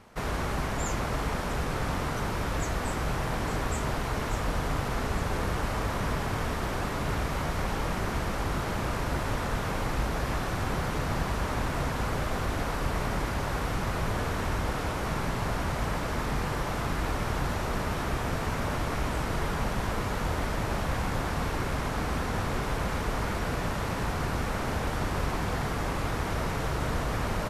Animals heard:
unidentified bird